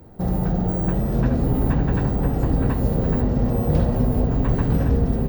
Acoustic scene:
bus